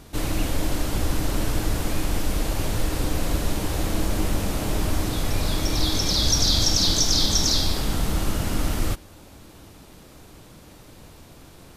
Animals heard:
Ovenbird